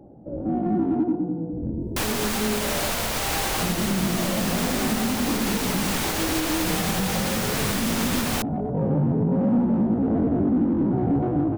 This is a weird noise I created for no logical reason. Made with Audacity sound editor by applying an unreasonable number of effects to the sound of me making noises (whistling, I think).